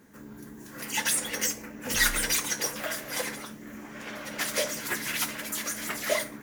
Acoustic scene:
kitchen